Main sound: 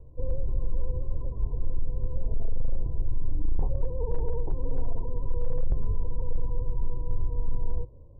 mosquito